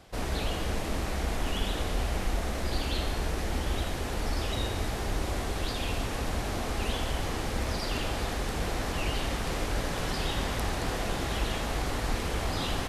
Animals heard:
Red-eyed Vireo